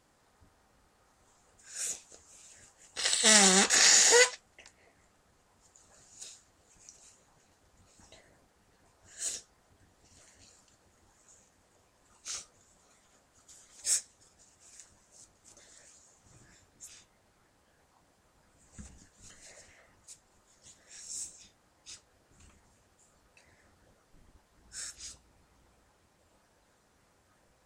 Crying with mucus
Crying and blowing one's nose.
blow-nose, crying, mucus, nose